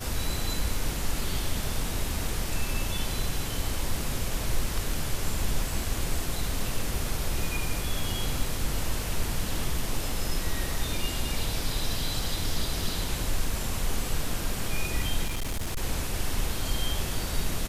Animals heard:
Black-throated Green Warbler, Blackburnian Warbler, Eastern Wood pewee, Hermit Thrush, Ovenbird